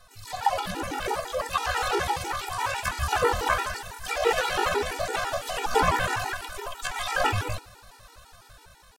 11 Swimming - Slow 02
Slow, Hands, Sport, Swimming, Pansk, CZ, Panska, Czech